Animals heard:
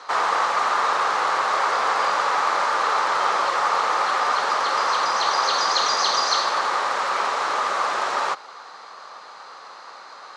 Ovenbird